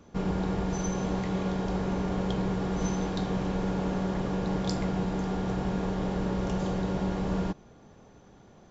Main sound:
pump